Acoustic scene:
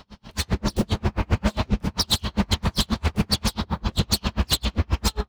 park